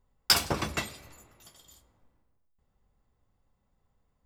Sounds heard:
shatter, crushing, glass